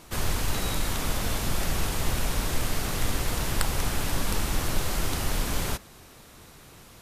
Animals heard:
Black-capped Chickadee